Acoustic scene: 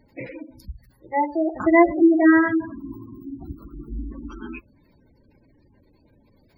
elevator